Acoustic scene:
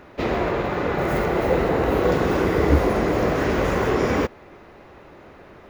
crowded indoor